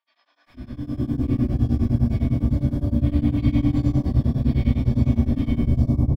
Tuuli sähkölangoissa / Wind humming and howling in the electric wires, cables, power line, metal tinkling
Voimalinja, sähkölinja, kaapelit soivat, humisevat tuulessa, metallin kilinää.
Paikka/Place: Suomi / Finland / Nurmijärvi
Aika/Date: 14.10.1987